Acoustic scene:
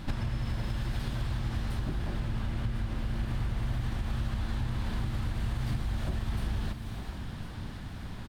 bus